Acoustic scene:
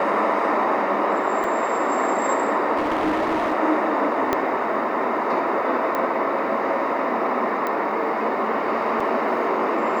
street